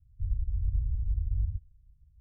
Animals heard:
Northern Cardinal, Red-winged Blackbird